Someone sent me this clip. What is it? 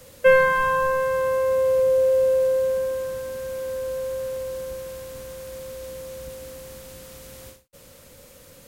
Tape Piano 5
Lo-fi tape samples at your disposal.